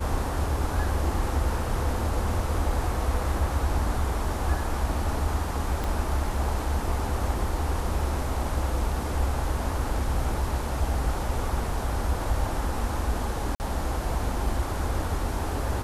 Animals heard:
Snow Goose